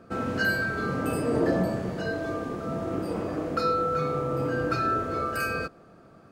jet bike chimes
Same again, accidentally left camcorder on and this came out.
slight "blip"at 22.8sec was patched (suspect fault in tape) and one + level of loudness added using Adobe Soundbooth CS3.
Just noticed, toward end, children laughing in the street.